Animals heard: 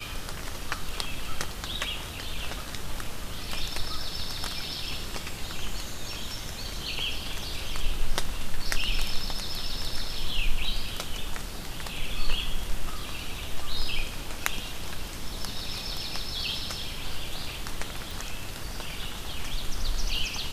American Crow, Black-and-white Warbler, Dark-eyed Junco, Indigo Bunting, Ovenbird, Red-eyed Vireo